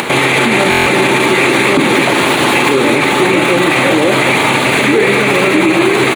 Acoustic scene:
residential area